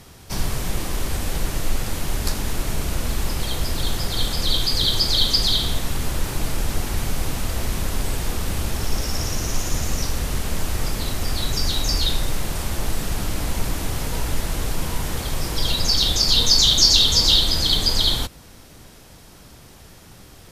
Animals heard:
Northern Parula, Ovenbird